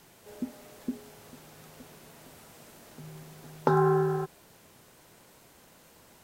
a thiny economical chinese salad bowl tuned in G?
chinese-salad-bowl, g, metal, thiny-iron